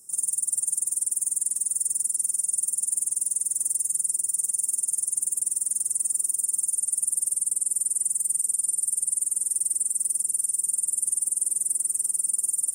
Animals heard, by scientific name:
Tettigonia cantans